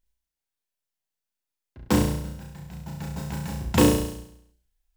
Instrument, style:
drum kit, funk